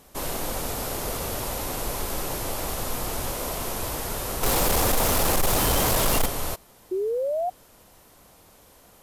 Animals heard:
Hermit Thrush